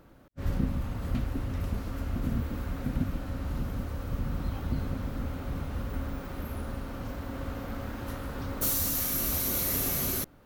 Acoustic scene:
bus